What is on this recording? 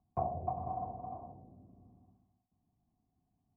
Dropping Drumstick On Skin
drop, drum, percussion, stick